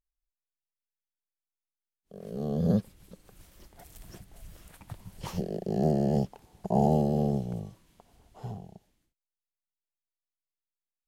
1-1 dog mumbles
Panska, Czech